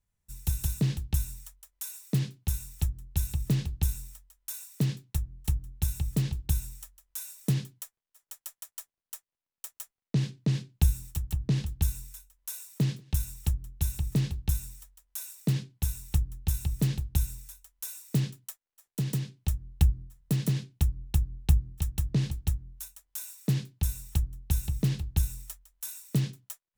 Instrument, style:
drum kit, hiphop